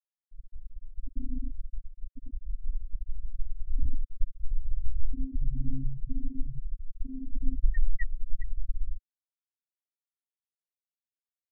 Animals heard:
Chinese Hwamei, Erckel's Francolin